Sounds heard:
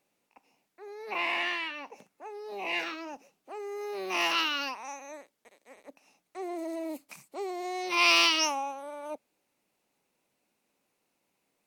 crying and sobbing, human voice